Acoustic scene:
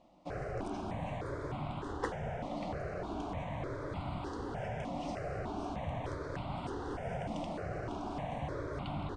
park